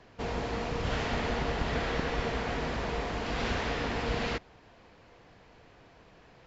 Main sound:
fan